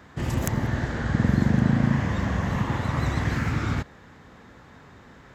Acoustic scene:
residential area